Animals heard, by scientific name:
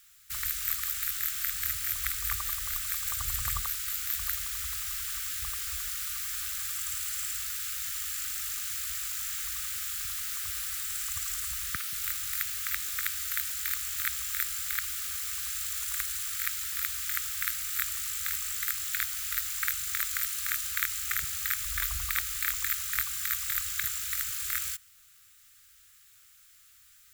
Metrioptera brachyptera